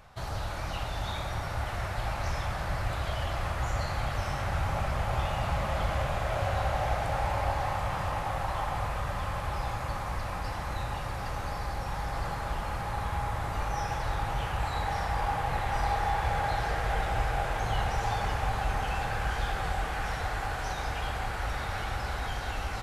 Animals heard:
Gray Catbird